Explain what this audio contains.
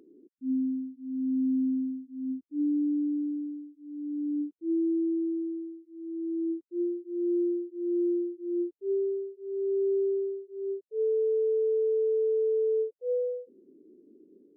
Do Major scale in three system. Firstly one by one, then Pythagoras + Just Intonation (5 limit), Pythagoras + 12TET, Just Intonation + 12TET, and at the end Pythagoras + Just Intonation + 12TET alltogether. Reference notes are La4 and their frequencies are 440Hz each.
Sinus waveform.
Prepared using Csound.